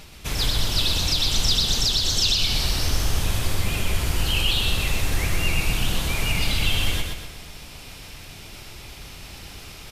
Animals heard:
Black-throated Blue Warbler, Ovenbird, Red-eyed Vireo, Rose-breasted Grosbeak